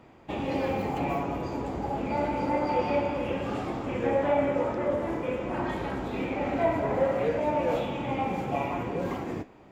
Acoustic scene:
subway station